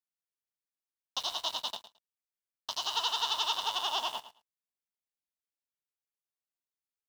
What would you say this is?
This is a very happy goat. Enjoy 😊
barn, farm